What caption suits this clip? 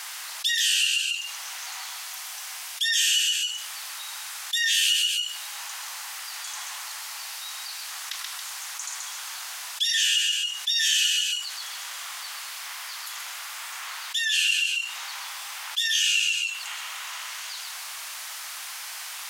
Blue Jay 2 - Grand Pre - Wolfville NS
Blue-Jay, nature